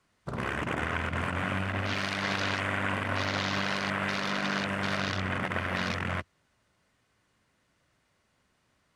Bf-109 - Daimler-Benz Run-Up
You won't here this sound many other places! This is a Messerschmitt Bf-109E-3 that taxied right next to my location and proceeded to do an engine run-up right next to me. It starts out pretty rough but eventually smooths out.